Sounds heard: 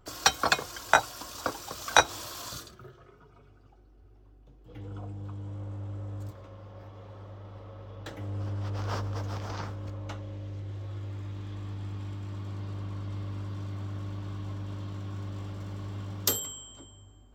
cutlery dishes, microwave, running water